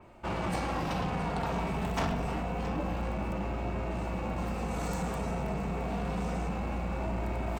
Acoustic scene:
subway